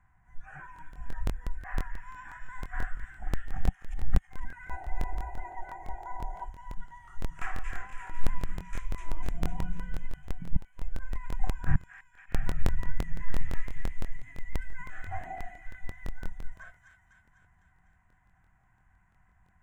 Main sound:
mosquito